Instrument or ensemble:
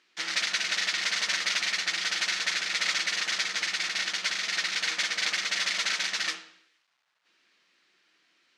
snare drum